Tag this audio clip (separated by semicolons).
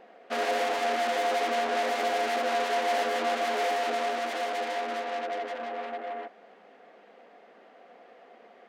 corpus; distorted